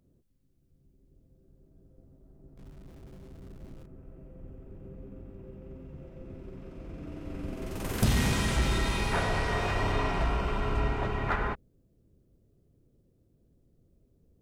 Horror Movie Cue
A sound cue I designed in FL Studio using Omnisphere 2 and 3rd-party VSTs. Best used during a suspenseful/dramatic moment in a movie or video game.